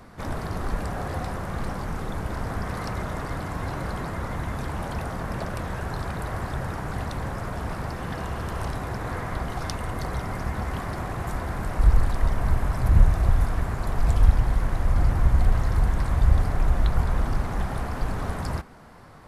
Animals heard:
White-breasted Nuthatch